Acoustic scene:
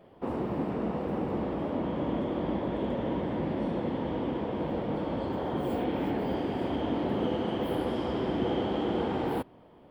subway station